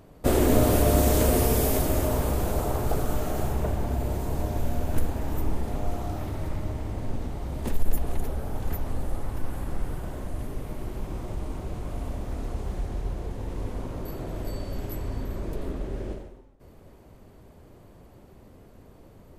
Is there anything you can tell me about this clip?
Riding home on my bike I meet some road sweepers one is removing an obstacle to give way to his co worker in a road sweepers truck. You can also hear my bike bouncing on the bumpy street. Recorded with an Edirol R-09 in the inside pocket of my jacket.
engine, field-recording, nature, street, street-noise, traffic